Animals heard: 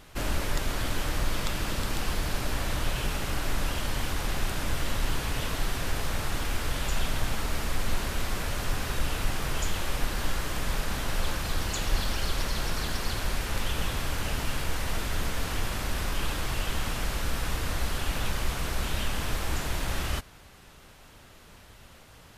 Ovenbird, Red-eyed Vireo